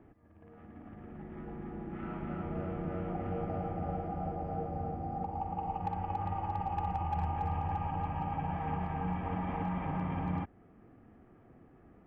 abyss pad
A underwater feel dark effect pad
dark, tech